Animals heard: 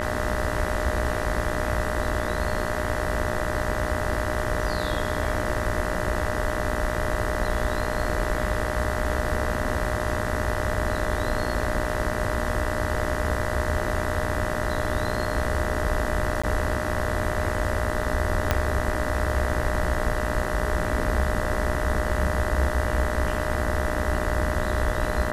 Eastern Wood-Pewee, Red-winged Blackbird